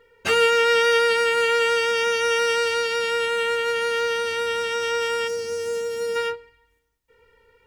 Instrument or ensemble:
cello